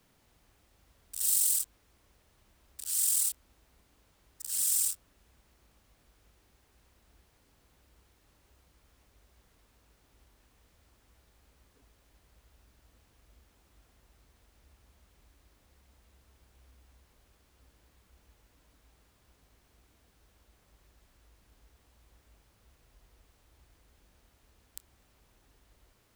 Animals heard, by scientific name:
Chorthippus dichrous